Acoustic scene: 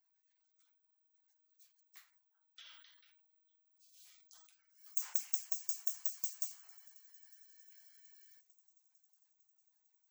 kitchen